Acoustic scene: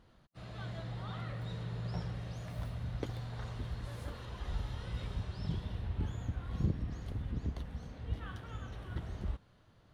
residential area